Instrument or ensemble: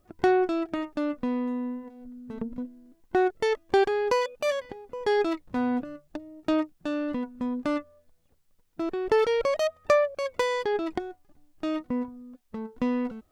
acoustic guitar